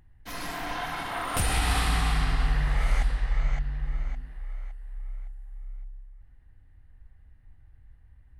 Spell explosion
Heavily relying on granular synthesis and convolution
loud, impact, magic, explosion, spell, wizard